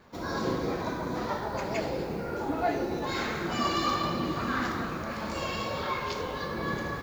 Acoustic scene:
park